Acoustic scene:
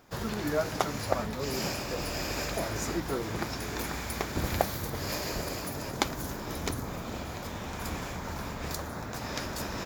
street